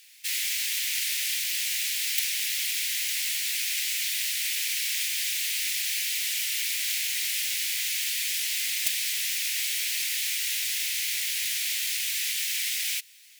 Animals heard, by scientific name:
Leptophyes albovittata